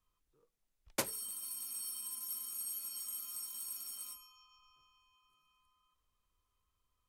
Omas Telefon 02
Recording of an old telephone I found at my grandmothers house. Its from about 1920-1930 and was recorded with a Tascam DR-40.
foley, Telefon, ring, bell, Telephone, old, Phone